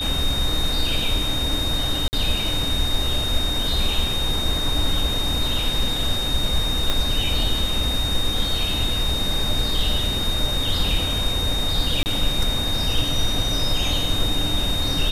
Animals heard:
Black-throated Green Warbler, Red-eyed Vireo